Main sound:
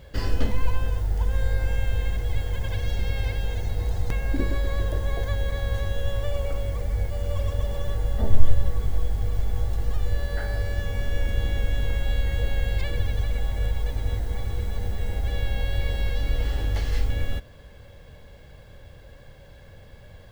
mosquito